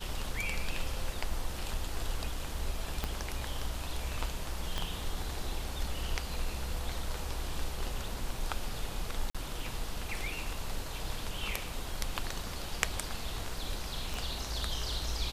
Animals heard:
Ovenbird, Scarlet Tanager